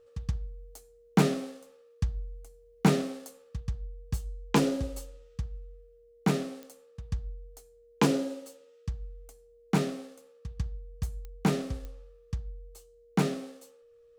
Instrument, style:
drum kit, hiphop